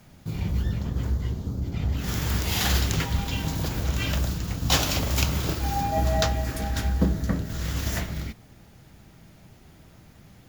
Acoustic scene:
elevator